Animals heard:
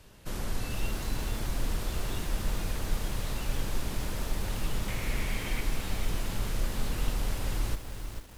Hermit Thrush, Red-eyed Vireo